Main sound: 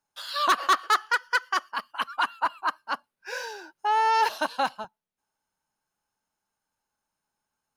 laughter